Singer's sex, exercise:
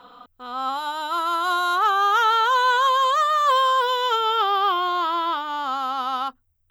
female, scales